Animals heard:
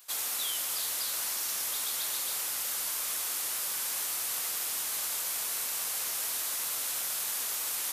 Dusky Flycatcher, Fox Sparrow